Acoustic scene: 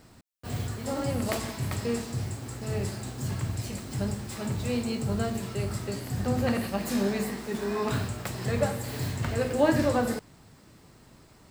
cafe